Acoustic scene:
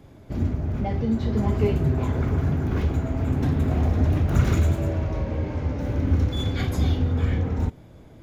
bus